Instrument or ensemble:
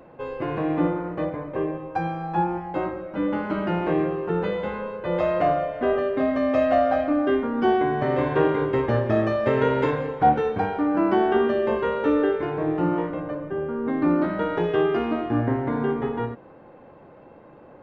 solo piano